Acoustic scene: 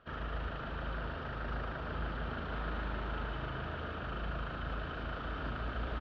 street